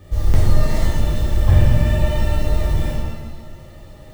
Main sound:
mosquito